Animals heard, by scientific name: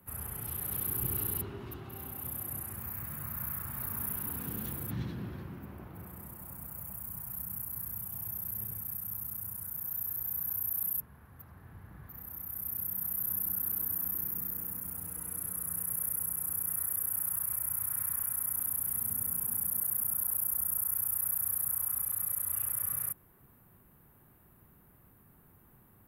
Orchelimum gladiator